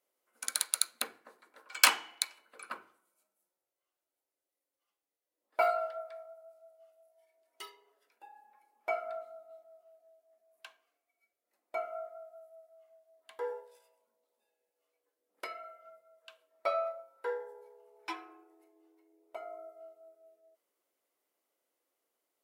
Piano strings 2
These sounds are from new strings not yet at nominal tension, I move the tuning key plucking. Plus some noise coming from the key.